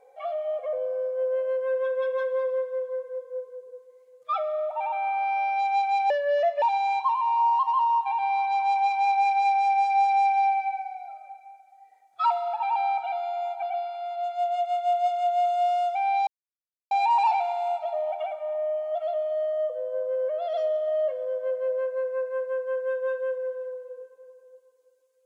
Includes tracks (in order):
ambient, american, cedar, flute, instrumental, meditation, melody, native, nature, peace, sad, soothing, wind